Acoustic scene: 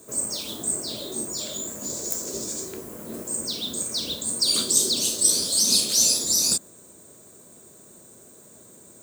park